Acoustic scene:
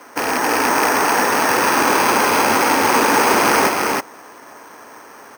street